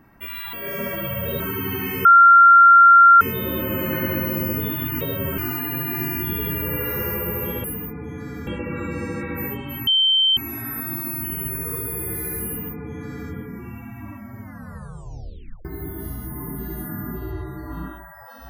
science fiction noise